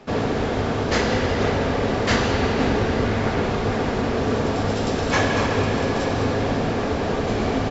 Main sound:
fan